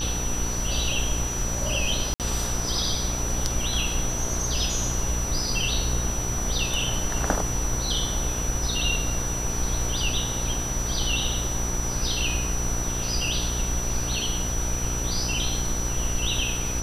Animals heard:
Black-throated Green Warbler, Golden-crowned Kinglet, Red-eyed Vireo